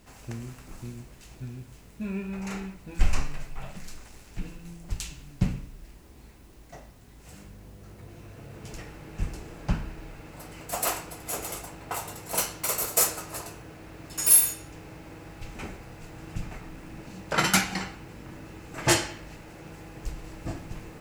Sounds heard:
cutlery dishes, footsteps, microwave, window open close